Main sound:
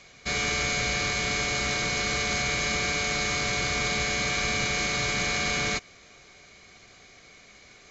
pump